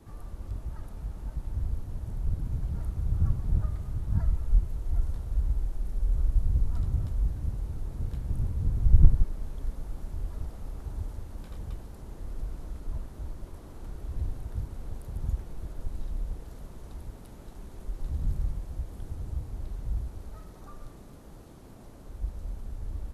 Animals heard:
Canada Goose